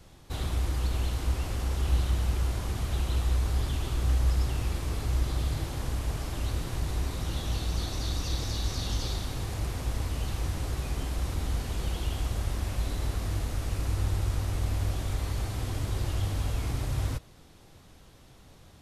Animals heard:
Ovenbird, Red-eyed Vireo